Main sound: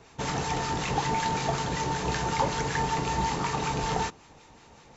pump